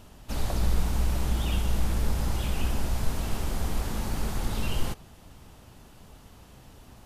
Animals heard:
Red-eyed Vireo